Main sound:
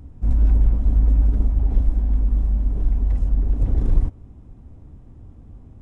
bus